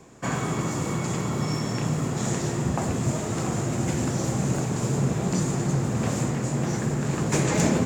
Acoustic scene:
subway station